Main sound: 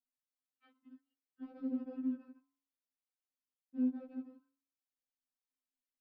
sigh